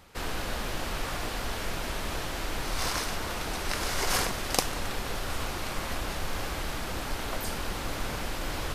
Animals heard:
Eastern Chipmunk